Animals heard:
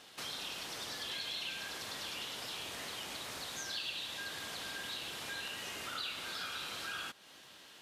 American Crow, Blue Jay, Chipping Sparrow, Ovenbird, Red-eyed Vireo